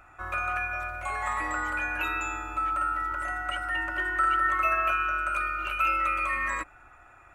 A music box from Vienna
saga, lullaby, home, box, music, children